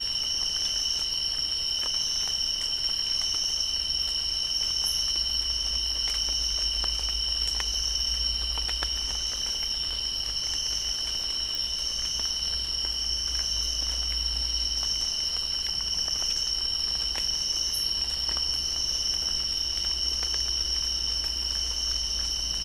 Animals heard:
White-eared Ground-Sparrow